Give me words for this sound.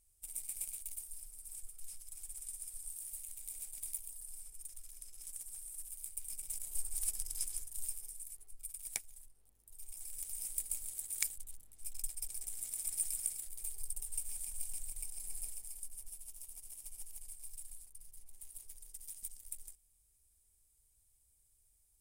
Mechanical pencil mines. Recorded with Behringer C4 and Focusrite Scarlett 2i2.
sound, mechanical, mines, pencil